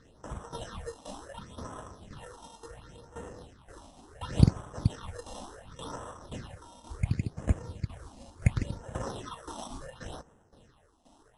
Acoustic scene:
park